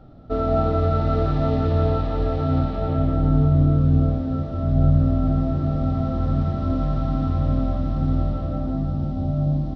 Transitional pad sound created through piano recording and stretched.
Vst effects added on top to add more surreal ambiance.
For more similar sounds visit my old account. Cheers/Bless
Dreamscape, Wave, soundscape, ambient, ambiance, Elementary, vst